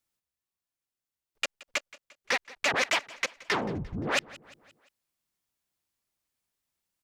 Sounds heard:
scratching (performance technique), musical instrument, music